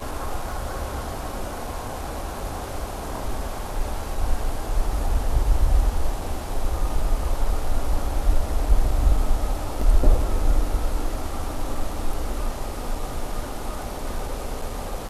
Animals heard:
Canada Goose